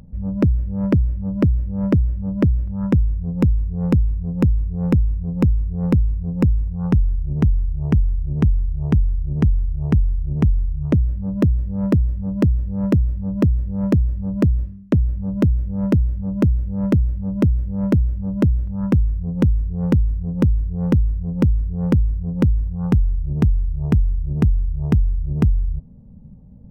Kick and Bass Techno 1
Kick and Bass Techno loop
dance, electronic, kick, techno